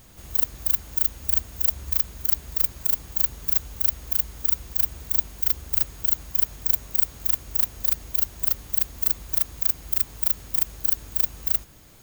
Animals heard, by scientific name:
Metrioptera brachyptera